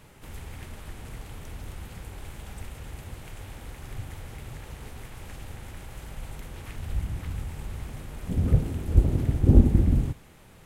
rain distant thunder porch interior 2
light-rain, interior, rain, porch, trickle, distant-thunder, storm